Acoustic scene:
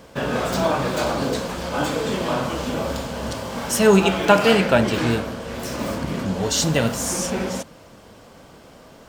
restaurant